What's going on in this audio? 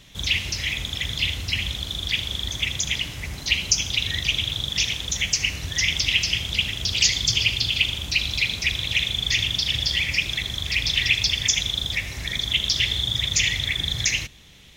Jungle, Tropical birds and insects
A recording of birds and insects. Sounds like a warm tropical jungle. Not recorded in a real jungle, but it does sound like one!
nature, summer